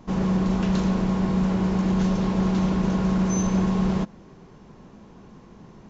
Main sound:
pump